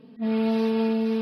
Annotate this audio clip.
It's loopable as well.